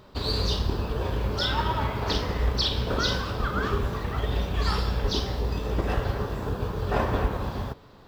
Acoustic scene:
residential area